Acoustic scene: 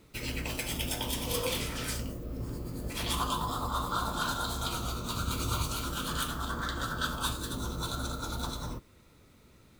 restroom